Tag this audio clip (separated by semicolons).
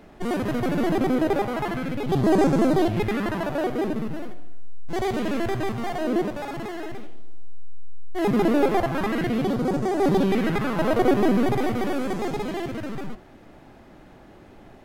BizzarreCGA; Chatter; Synthetic; Unusual; Weird